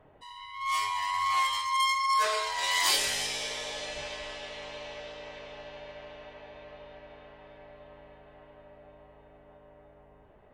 ride 22" squeak with drum stick
This sound is generated by holding the drum stick as a pencil and "writing" on a 22" zildjian ride cymbal, I love it.
flat, hi, squeak, rechinar, creak, terror, rechinido, squeaking, squeaky, sharp